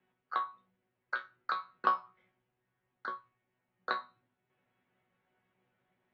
mouth sound
clap, pop, transition, mouth